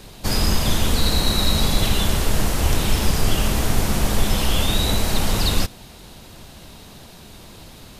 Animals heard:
Eastern Wood pewee, Ovenbird, Red-eyed Vireo, Winter Wren